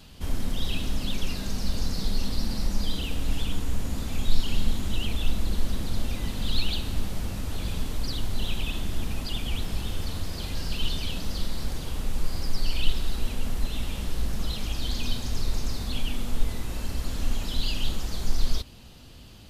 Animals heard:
Black-and-white Warbler, Black-throated Blue Warbler, Ovenbird, Red-eyed Vireo